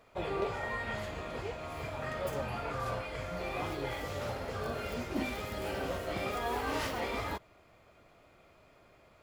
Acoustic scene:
crowded indoor